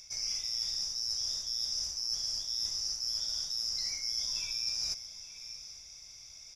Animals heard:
Hauxwell's Thrush, Screaming Piha, unidentified bird